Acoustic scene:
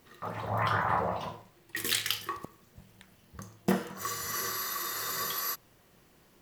restroom